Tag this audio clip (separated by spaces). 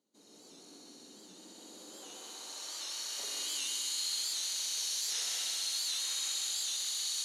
ambient Belize bird-call birds bugs Central-America cicada crickets field-recording forest insects jungle Maya monkey national-park nature nature-sounds night nighttime peaceful rain rainforest sounds trees tropical tropics